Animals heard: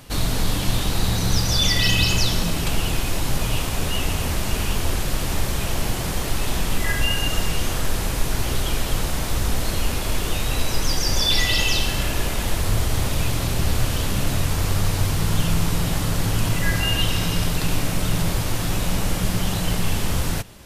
American Robin, Chestnut-sided Warbler, Eastern Wood pewee, Ovenbird, Red-eyed Vireo, Wood Thrush